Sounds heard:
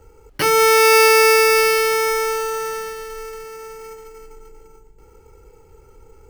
bowed string instrument, musical instrument, music